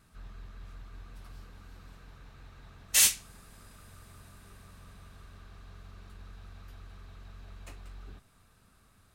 school bus truck int start, drive residential, stop air release +bottle roll and bounce around
bus, school, stop, drive, start, int, release, air, truck